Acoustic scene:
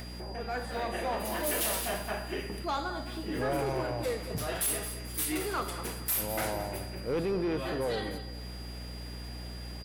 crowded indoor